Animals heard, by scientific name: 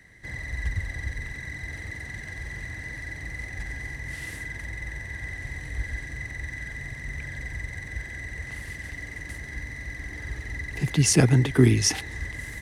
Oecanthus californicus